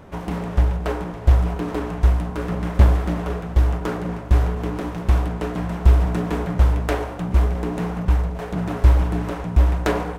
6/8 fast daf rythm with rode NT4 mic, presonus preamp
drums, frame, orient, odd